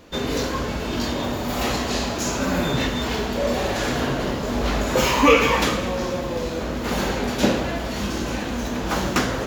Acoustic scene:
restaurant